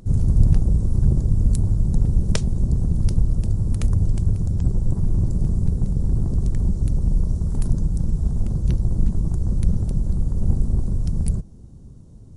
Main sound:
fire